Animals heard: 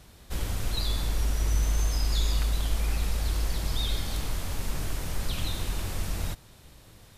Black-throated Green Warbler, Blue-headed Vireo, Ovenbird